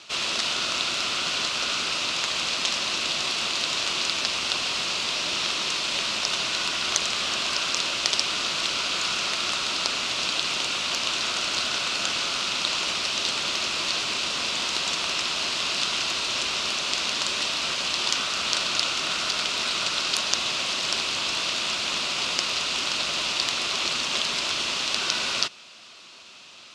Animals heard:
American Crow